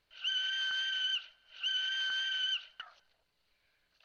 Flowers Like to Scream 11
High pitched screaming looped forward and reverse. Yes, flowers do like to scream. A lot. God, I have no life :)
not-art, screaming, noise, stupid, yelling